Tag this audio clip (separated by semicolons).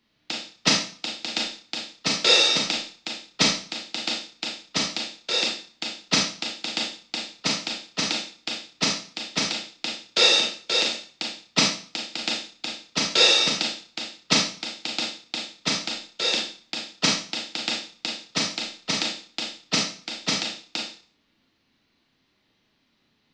76; hat; sample; lofi; BPM; drums; Loop; pack; Hi; hiphop; chill; Loops; funky; drum; music; samples